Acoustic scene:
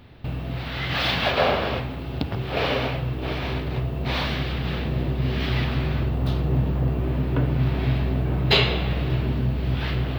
elevator